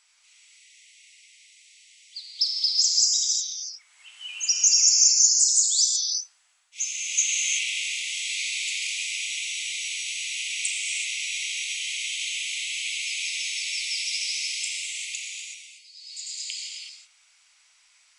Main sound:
bird chirp